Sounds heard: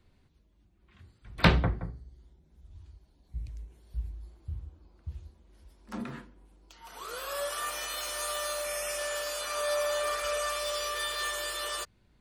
footsteps, vacuum cleaner, wardrobe drawer open close